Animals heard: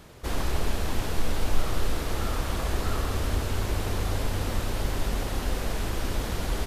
American Crow